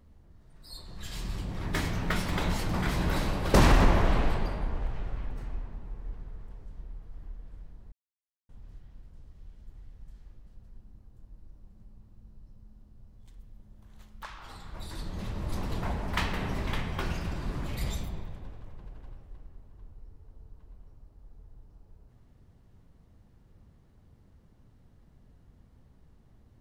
Slamming shut and opening a huge metal warehouse door on rollers. Metal on metal sounds, with huge boom at the end.
Sound Devices 722
Behringer ECM 800
door, field-recording, metal, open, phoenix, shut, slam, urban, warehouse